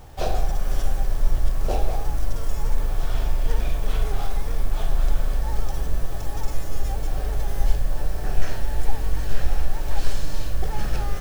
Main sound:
mosquito